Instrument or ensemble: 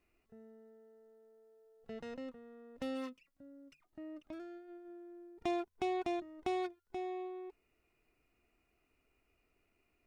acoustic guitar